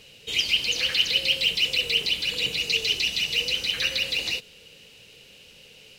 Nuthatch tells the whole forest who's boss. Nuthatch Singing A most beautiful song